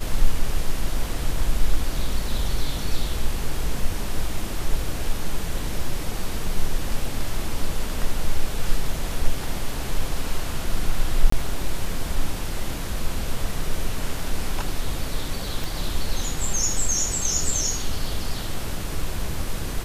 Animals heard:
Black-and-white Warbler, Ovenbird